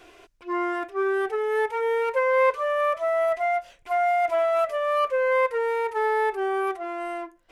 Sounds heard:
wind instrument and woodwind instrument, musical instrument, music